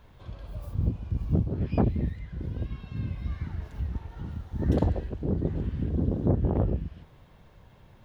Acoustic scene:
residential area